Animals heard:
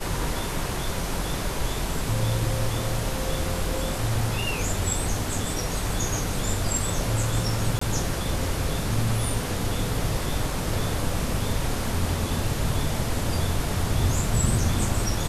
Black-chested Jay, Chestnut-capped Brushfinch